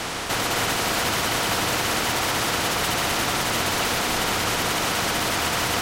Vintage Cadillac Turn On Off Engine
cadillac, engine, vintage